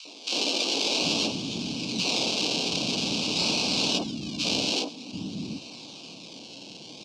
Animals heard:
Hermit Thrush